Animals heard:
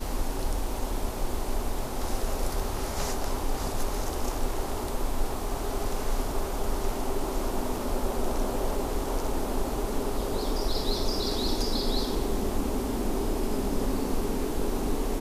Common Yellowthroat